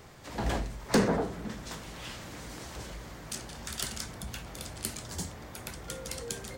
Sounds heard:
keyboard typing, phone ringing, window open close